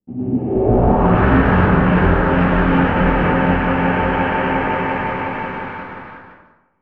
gabber synth supa fricked
hardcore, neurofunk, hardstyle, 170, synth, gabber, schranz, jungle, riff